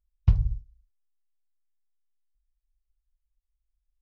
Dirty Tony's Kick Drum Mx 061
This is the Dirty Tony's Kick Drum. He recorded it at Johnny's studio, the only studio with a hole in the wall!
It has been recorded with four mics, and this is the mix of all!
drum, tonys, kit, dirty, realistic, tony, kick, punk, raw, pack